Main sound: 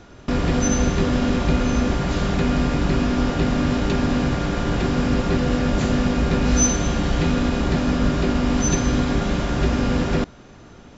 slide rail